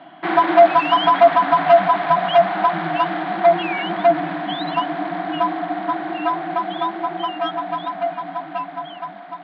An atmosphere created with a few of Xoxos plugins from his bundle "The sounds of nature", wind, rain, sparrow and goose are all synthesized inside his plugins. Effects applied: Reverb and delay. Created with FL Studio 7 XXL
environment, sparrow, rain, goose, authumn, storm